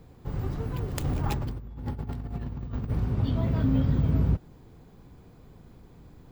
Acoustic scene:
bus